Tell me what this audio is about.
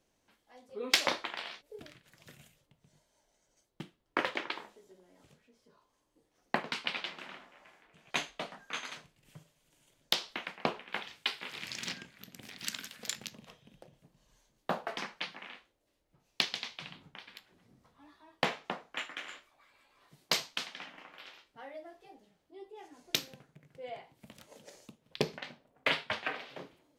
Throw-wooden-toy-blocks
child, sfx, wooden-toy-blocks